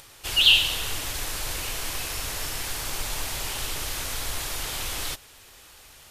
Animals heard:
Scarlet Tanager